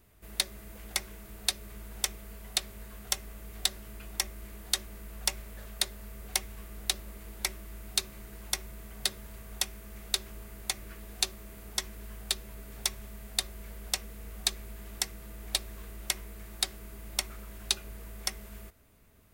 Seinäkello, tikitys, käynti / Clock on the wall ticking steadily (Schmeckenbecher)
Kello käy tasaisesti. (Schmeckenbecher)
Paikka/Place: Suomi / Finland / Nummela
Aika/Date: 23.05.1992